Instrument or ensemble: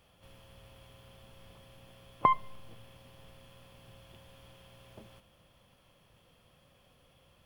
electric guitar